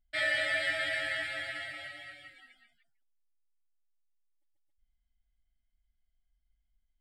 Long Very Annoying Siren or Alarm
Synthesized sound - background siren or alarm, might be in the background of alien soundscape.
accident, alarm, alien, annoying, creepy, eerie, horror, incident, long, scary, siren, synthesized